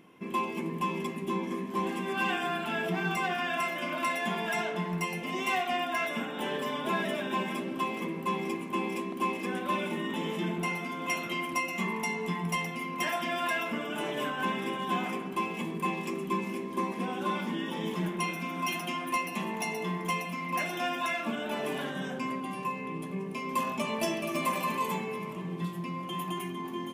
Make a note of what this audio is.
Kora + vocals in NYC Subway
Recorded in a subway station, with an iPhone 6, 10 ft away. This guy plays at various stations, namely Bedford Ave and Union Square (NYC). He's got a very lively playing style and is always a joy to listen to. I want to get better recording equipment for next time.